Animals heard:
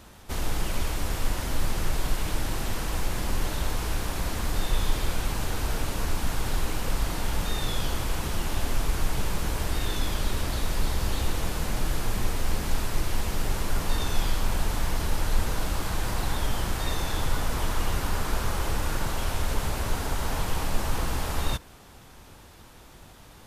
Blue Jay, Ovenbird